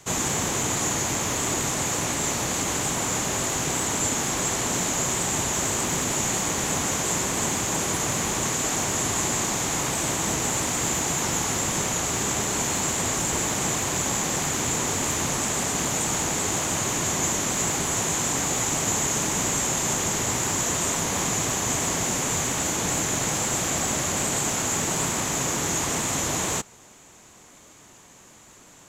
Hundreds of thousands of birds flying into a cave in Chiang Mai at nightfall